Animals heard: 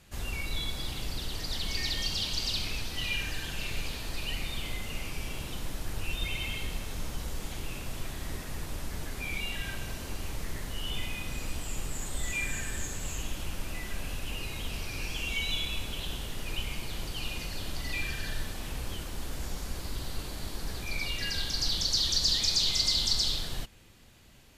American Robin, Black-and-white Warbler, Black-throated Blue Warbler, Ovenbird, Pine Warbler, Wood Thrush